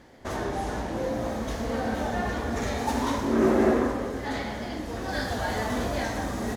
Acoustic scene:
cafe